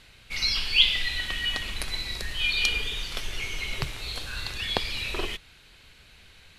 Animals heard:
Apapane, Iiwi